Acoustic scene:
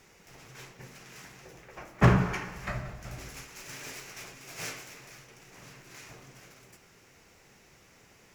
restroom